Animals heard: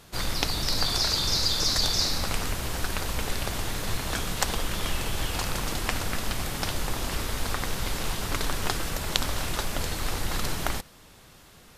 Ovenbird, Veery